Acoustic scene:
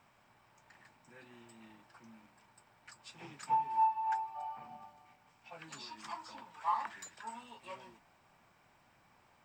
elevator